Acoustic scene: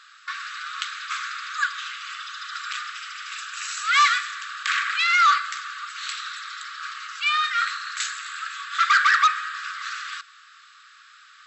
park